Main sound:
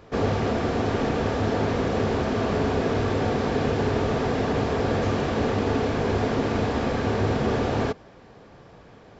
fan